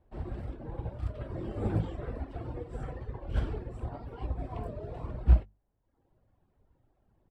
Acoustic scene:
crowded indoor